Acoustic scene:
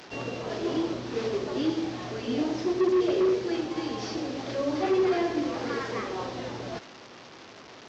crowded indoor